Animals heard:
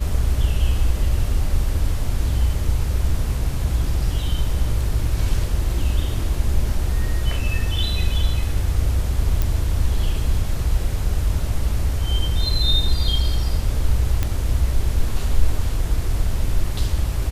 Hermit Thrush, Red-eyed Vireo